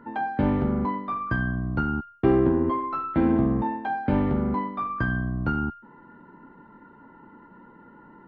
A happy loop music with piano and bass